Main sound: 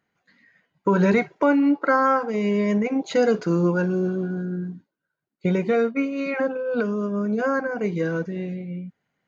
sigh